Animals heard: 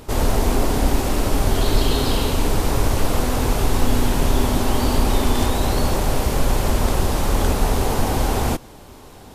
Eastern Wood pewee, Mourning Warbler